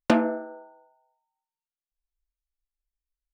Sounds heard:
snare drum, drum, percussion, musical instrument, music